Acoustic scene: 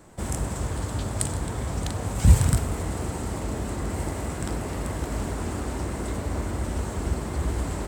residential area